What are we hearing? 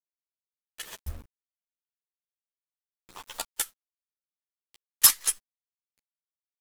Glock 17 Reload
A reload of the Glock 17. recorded with a non-filtered condenser mic.
9mm, fx, glock-17, metal, pistol, reload, slide, weapon